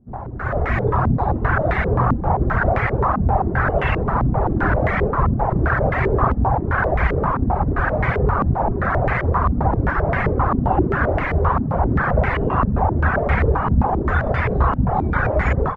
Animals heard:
Baltimore Oriole, Song Sparrow